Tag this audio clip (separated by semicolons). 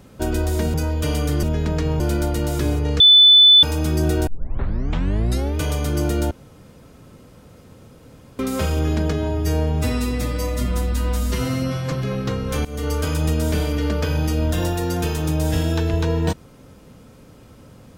melody; games; gameloop; ingame; organ; bells; happy; tune; synth; loop; game; sound; piano; music